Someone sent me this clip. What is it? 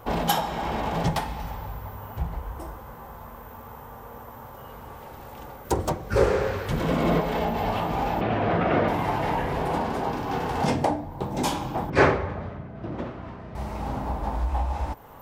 SFX ELEVADOR 4824 01
Elevator sound recorded in Porto during a tv series shooting set between takes.
zoom f8
sennheiser MKH8060